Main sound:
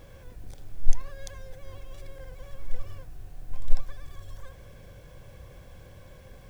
mosquito